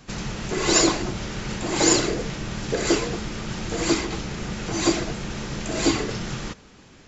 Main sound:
slide rail